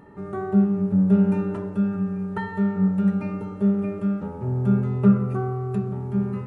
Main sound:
guitar